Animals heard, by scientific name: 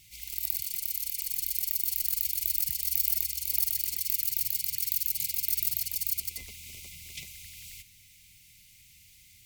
Conocephalus fuscus